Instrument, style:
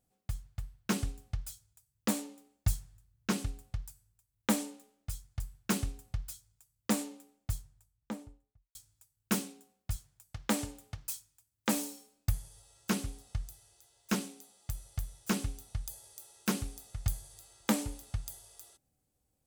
drum kit, funk